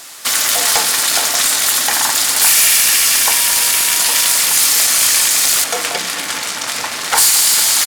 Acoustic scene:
kitchen